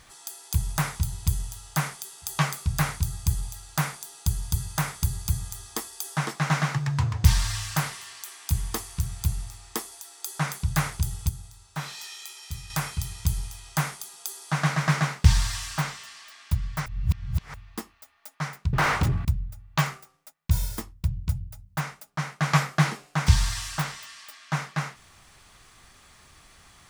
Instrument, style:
drum kit, rock